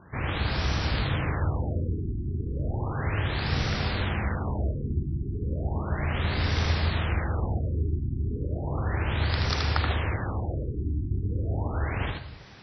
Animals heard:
Eastern Wood-Pewee